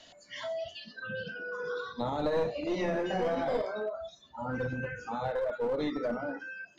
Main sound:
sigh